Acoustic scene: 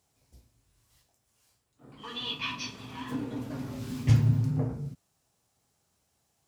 elevator